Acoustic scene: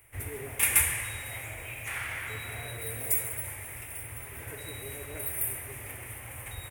subway station